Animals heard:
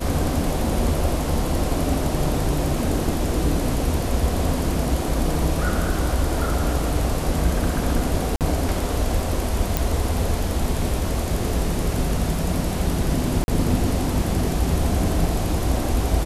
American Crow